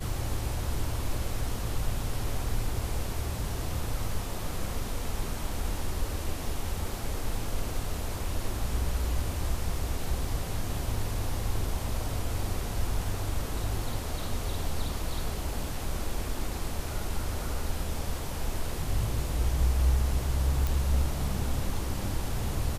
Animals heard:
Ovenbird